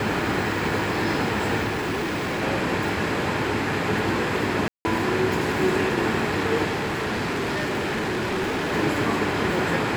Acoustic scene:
subway station